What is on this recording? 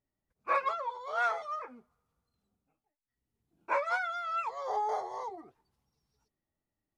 yowl a dog
A little dog yowl
animal, dog, yowl